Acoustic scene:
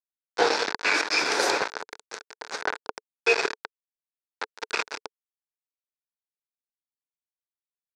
elevator